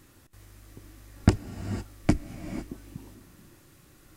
Hitting sound effect! :D
punch, hitting, hit